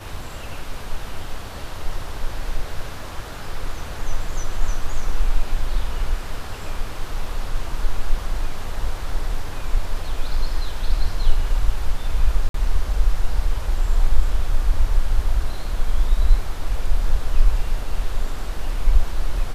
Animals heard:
American Robin, Black-and-white Warbler, Common Yellowthroat, Eastern Wood pewee